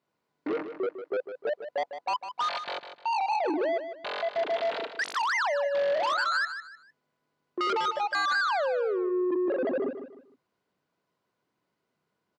an emulation of R2D2 speaking. From a roland Juno 6 analogue synth. all oscillators switched off, I'm just playing back random notes adjusting the filters. No processing or fx, recorded in ableton live 7
6, analogue, beep, blip, computer, juno, language, r2d2, roland, star, synth, wars